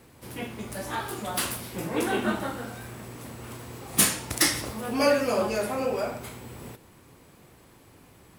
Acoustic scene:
crowded indoor